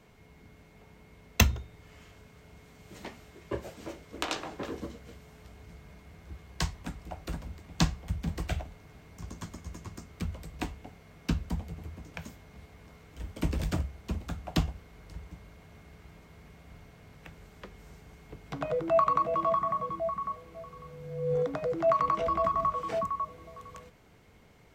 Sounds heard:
keyboard typing, light switch, phone ringing